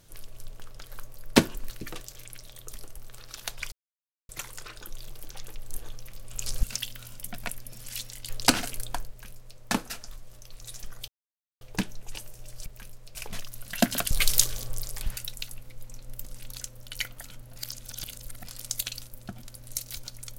handling raw chicken1
Separating a whole chicken
chicken, juicy, meat, raw, sloshing, squishing